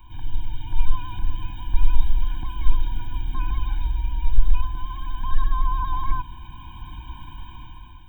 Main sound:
mosquito